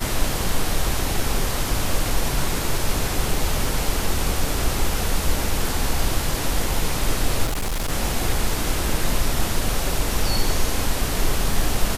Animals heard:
Black-throated Green Warbler